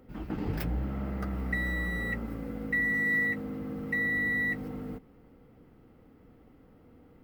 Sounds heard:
motor vehicle (road), engine, vehicle